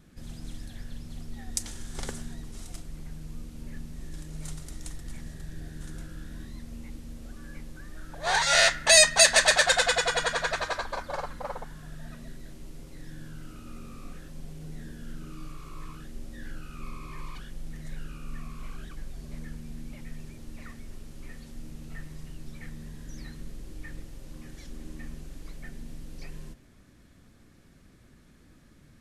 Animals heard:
Erckel's Francolin, Hawaii Amakihi, Warbling White-eye